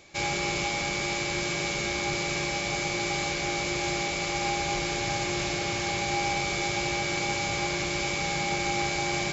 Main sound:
pump